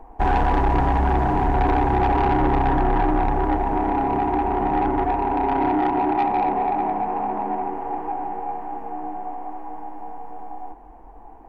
archi soundscape doom2
Created using lots of reverb (Arts Acoustic Reverb) and heavy distortion (various DaevlMakr plugins). The source signal is a synth pad of some type.